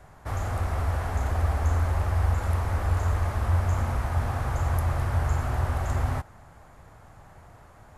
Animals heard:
Northern Cardinal